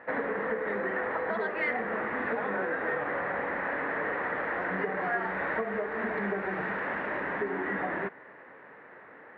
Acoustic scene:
street